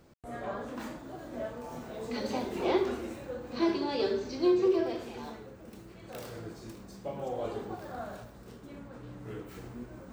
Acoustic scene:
cafe